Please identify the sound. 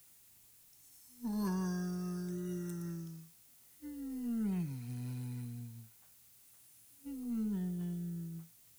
This is a sound of a person trying to replicate a whale. This was recorded in a room with concrete walls. This was recorded in a tascam dr-40. This was edited on Reaper media.